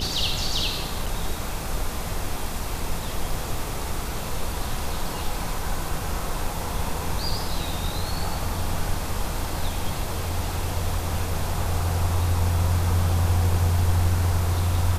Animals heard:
Blue-headed Vireo, Eastern Wood pewee, Ovenbird